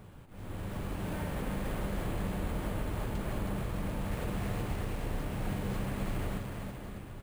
Faulty truck arives at furnace depo
Note: first attempt at a decent sound effect. A faulty truck arrives and stops at the foundry, it appears that the truck had a length of wire stuck on one of its axles. Enjoy, recording equipment used, zoom H4N Pro, onboard microphones 120 degrees.
arrives, depo, faulty, field-recording, furnace, fx, industrial, metal, noise, sound-effect, truck, wire